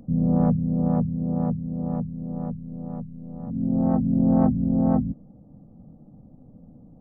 Two different chords being played through an echo. 107.5 BPM
synth, chord, echo, pad